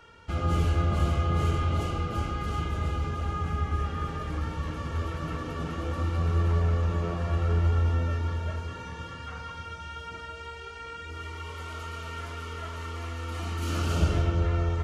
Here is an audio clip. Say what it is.
BR 075v2 Himalaya BuddhistMonks
In this file, you’re located in a Himalayan monastery, and you can hear Buddhist monks praying, chanting, playing drums, horns and bells.
Recorded in September 2007, with a Boss Micro BR.
ambience, atmosphere, bells, buddhism, Buddhist, chanting, drums, Field-recording, Himalaya, horns, India, mantra, monastery, monks, pagoda, prayer, soundscape, temple, Tibet, Tibetan, voices